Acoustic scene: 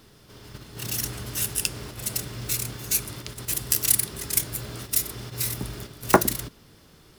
kitchen